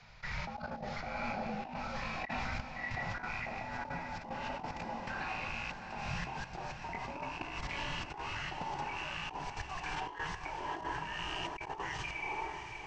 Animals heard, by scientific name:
Boana bischoffi, Boana faber, Leptodactylus latrans, Scinax perereca